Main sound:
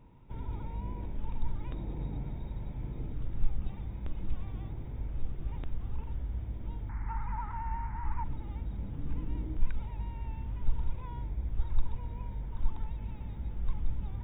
mosquito